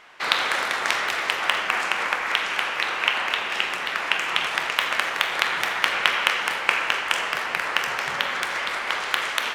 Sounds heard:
applause, clapping, human group actions, hands